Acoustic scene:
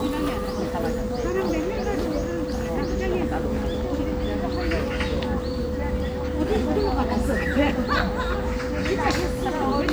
park